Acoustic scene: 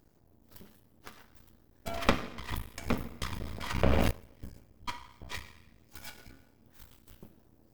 kitchen